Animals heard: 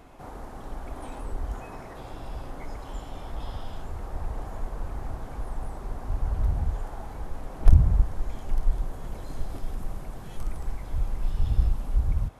Brown-headed Cowbird, Common Grackle, Red-winged Blackbird, unidentified bird